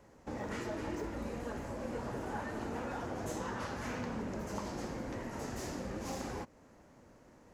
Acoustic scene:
crowded indoor